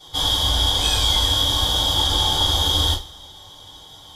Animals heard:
Gray Catbird